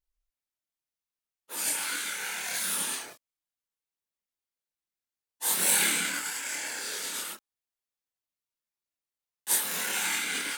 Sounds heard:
writing, domestic sounds and home sounds